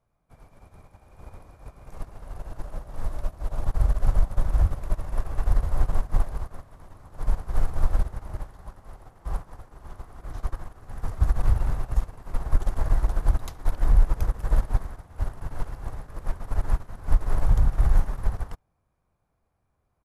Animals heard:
unidentified bird